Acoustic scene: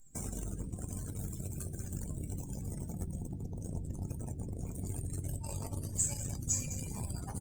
subway